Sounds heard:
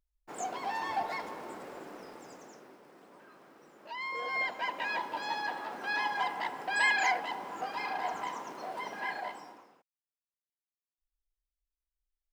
bird vocalization and bird call and bird song, bird, wild animals, animal